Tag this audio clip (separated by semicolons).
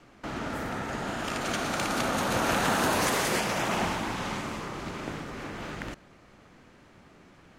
ambience; asphalt; car; cars; city; field-recording; noise; puddle; rain; raindrops; road; street; traffic; wet